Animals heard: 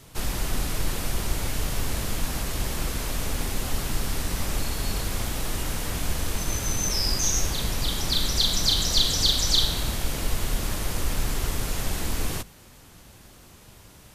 Black-throated Green Warbler, Ovenbird